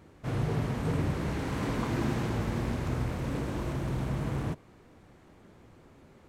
Katuhäly, kaupunki, talvi / Street in the city in the center of Helsinki in the 1970s, winter, cars, trams, footsteps, constant traffic, horn 3:10
Katuliikennettä Helsingissä Kolmen Sepän patsaalla 1970-luvulla. Autoja, askeleita, raitiovaunu, 3'10" auton torvi. Tasaista kaupunkiliikennettä.
Paikka/Place: Suomi / Finland / Helsinki
Aika/Date: 21.12 1978